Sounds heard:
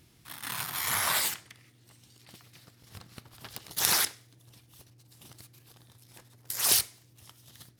tearing